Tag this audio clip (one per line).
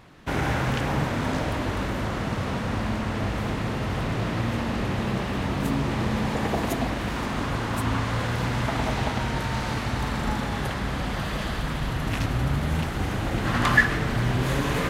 ambience
atmo
general-noise
ambiance
traffic
munich
city
field-recording
atmosphere
noise
town
walking
street
ambient
background
tram
car
people
cars
soundscape